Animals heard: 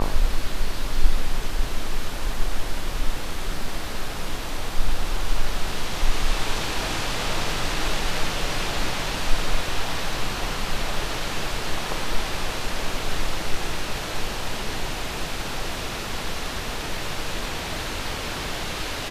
Ovenbird